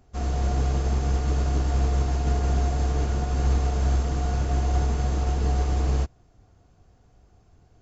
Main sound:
fan